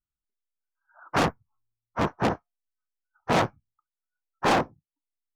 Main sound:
sniff